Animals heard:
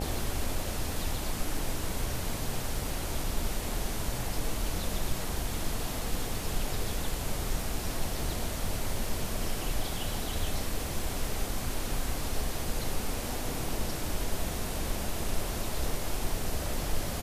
American Goldfinch, Purple Finch